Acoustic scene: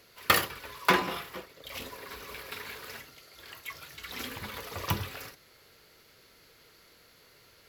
kitchen